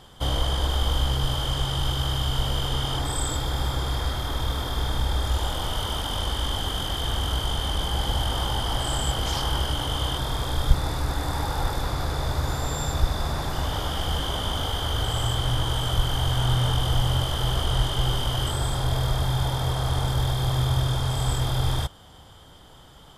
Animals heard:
Cedar Waxwing